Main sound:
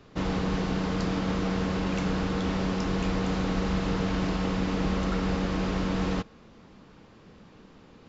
pump